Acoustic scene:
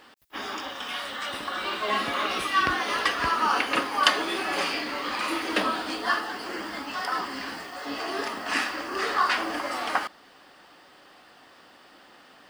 restaurant